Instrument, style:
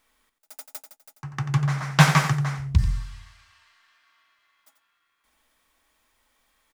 drum kit, jazz